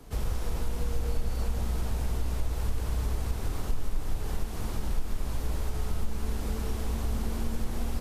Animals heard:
Black-throated Green Warbler